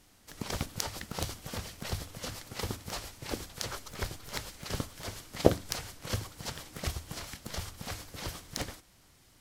carpet 04c sandals run
Running on carpet: sandals. Recorded with a ZOOM H2 in a basement of a house, normalized with Audacity.
footsteps, footstep